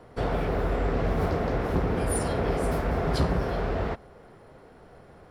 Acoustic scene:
subway